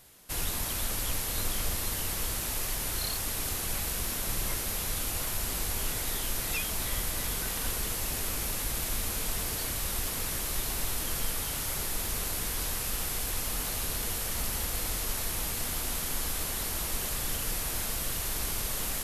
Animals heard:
Eurasian Skylark